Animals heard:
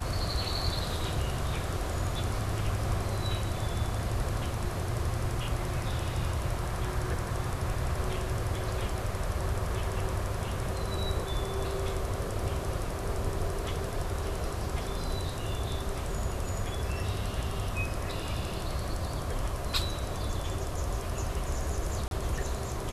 Black-capped Chickadee, Red-winged Blackbird